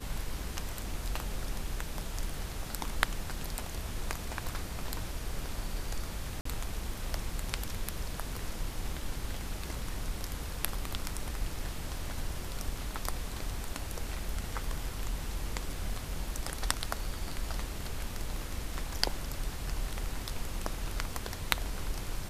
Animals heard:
Black-throated Green Warbler